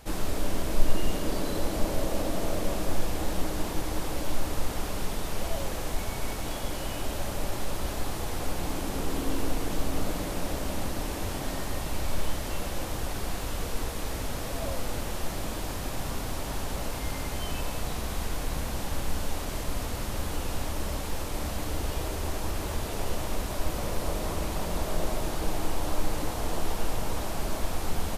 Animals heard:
Hermit Thrush